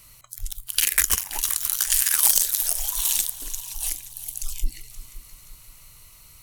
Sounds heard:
chewing and mastication